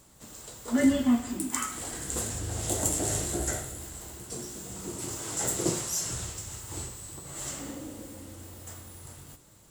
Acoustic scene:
elevator